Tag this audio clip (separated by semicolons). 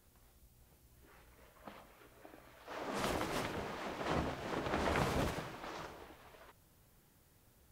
Jacket; Flapping; Cloth; Foley; Clothing; Shacking; Plastic; Movement